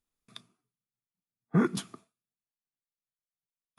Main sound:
sneeze